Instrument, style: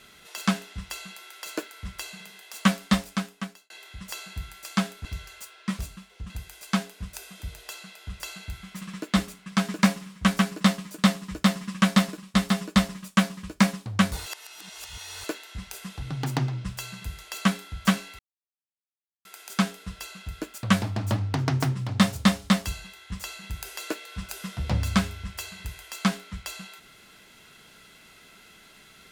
drum kit, latin